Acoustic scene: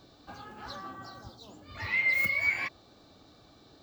residential area